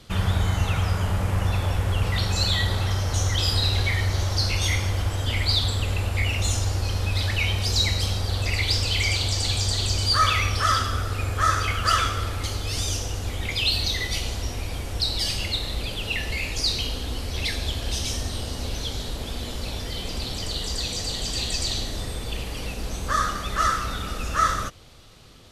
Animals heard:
American Crow, Gray Catbird, Ovenbird